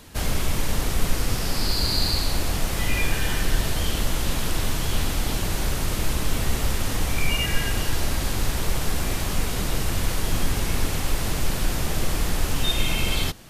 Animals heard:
Ovenbird, Pine Warbler, Wood Thrush